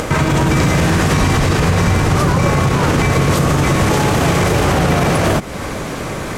Freight Train in French Quarter New Orleans
Recorded with an H4n Zoom in the French Quarter New Orleans.
French-Quarter, Horn, New-Orleans, Train